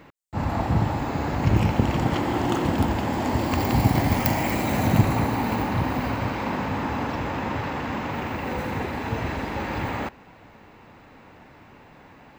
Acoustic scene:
street